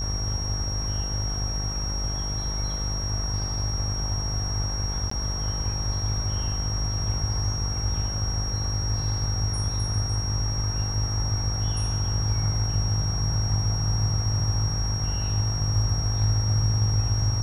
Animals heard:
Gray Catbird, Veery, unidentified bird